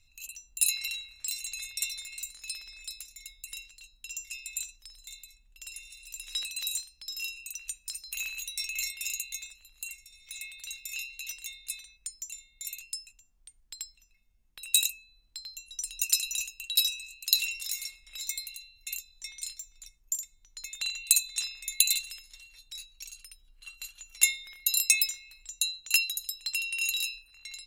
various Glassy Stone Windchime sounds
Recording of a wind-chime made from thin slices of glassy stone; not a geologist, so I'm not sure what kind of stone exactly, it's the colorful kind you can see thru when it's sliced very thin.
chime, windchime, stone, wind-chime, clink